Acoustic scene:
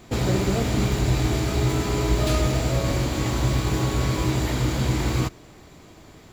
cafe